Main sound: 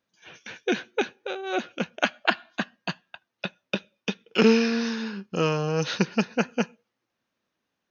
laughter